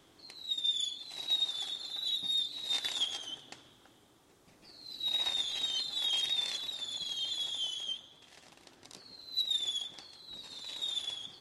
Fireworks, Crackle and Whistle, A
Raw audio of whistling fireworks that often leave a crackling sound.
An example of how you might credit is by putting this in the description/credits:
boom, explosion, firework, bang, whistle, standard, fireworks, crackle, rocket